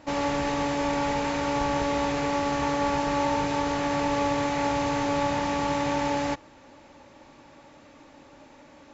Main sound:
fan